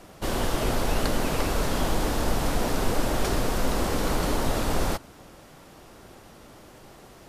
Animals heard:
Scarlet Tanager